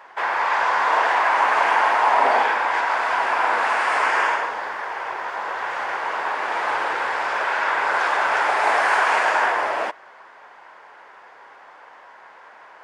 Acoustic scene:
street